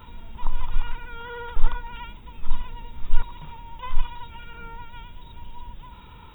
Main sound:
mosquito